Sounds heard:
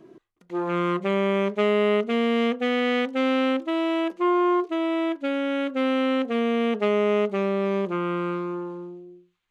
wind instrument and woodwind instrument, musical instrument, music